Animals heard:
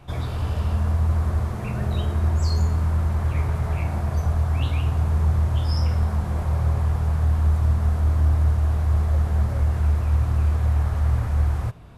Gray Catbird